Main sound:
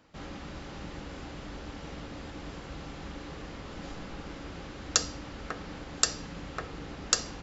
valve